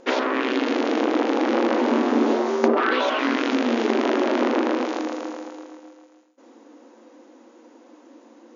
FCB NyolcnutSFX 01
detritus, fx, long, sound-design, sounddesign, soundeffect